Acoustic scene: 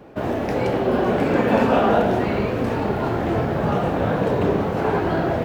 crowded indoor